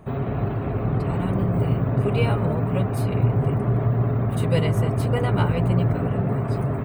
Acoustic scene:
car